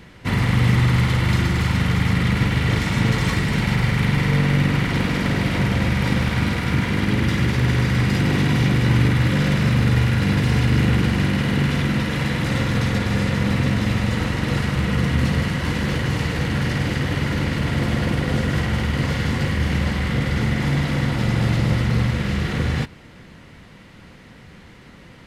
Construction site sounds COMPRESSOR
Sounds of the construction site. Compressing the ground for the concrete.
ground, building, hammer, work, construction, compressor, compressing, field-recording, hammering, constructing, street, gravel, builder, site